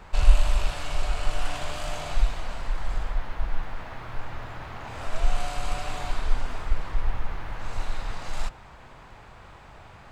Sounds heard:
engine